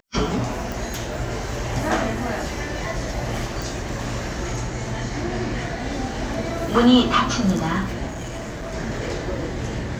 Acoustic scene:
elevator